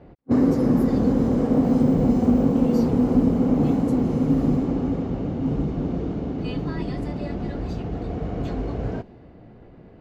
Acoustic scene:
subway